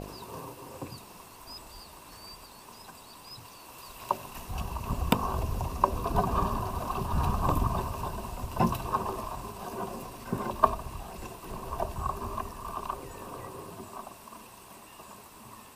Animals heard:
Cinnamon-chested Bee-eater